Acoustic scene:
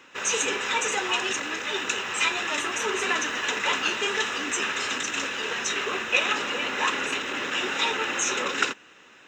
bus